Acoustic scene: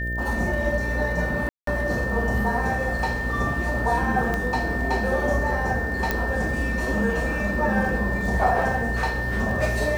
cafe